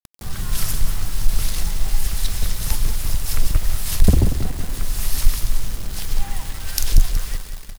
Walk through the pine in Prat of Llobregat. Recorded with a Zoom H1 recorder.